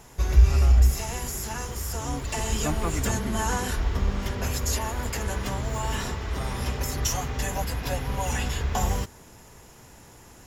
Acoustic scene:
car